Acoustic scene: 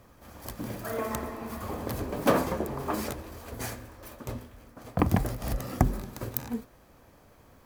elevator